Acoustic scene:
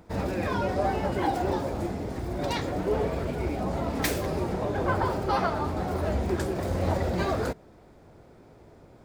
crowded indoor